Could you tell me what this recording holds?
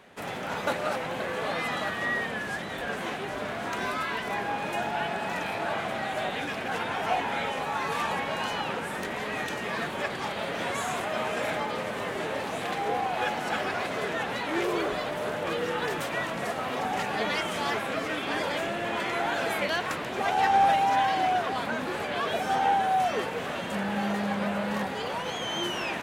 crowd ext large after parade1 moving with yelling shouting fun also good for protest Montreal, Canada
yelling, protest, fun, good, ext, Montreal, Canada, large, parade, after, crowd, shouting, also, moving